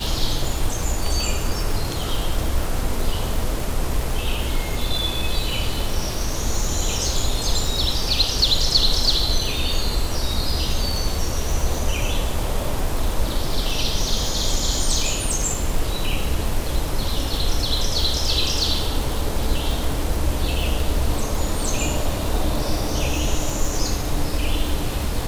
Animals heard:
Blackburnian Warbler, Hermit Thrush, Northern Parula, Ovenbird, Red-eyed Vireo, Winter Wren